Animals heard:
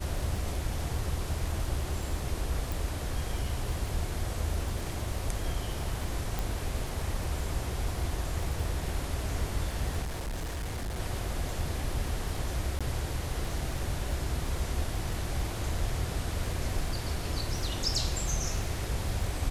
Ovenbird